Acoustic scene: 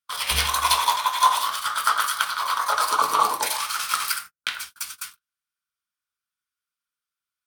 restroom